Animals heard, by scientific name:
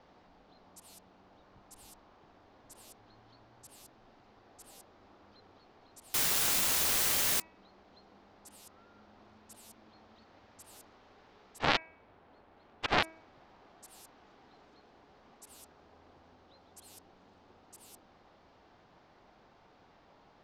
Ephippiger diurnus